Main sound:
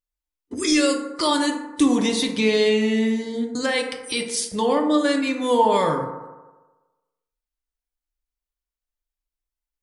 speech